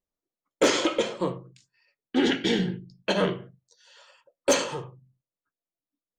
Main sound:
cough